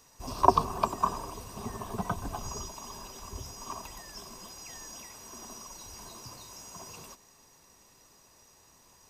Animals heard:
African Emerald Cuckoo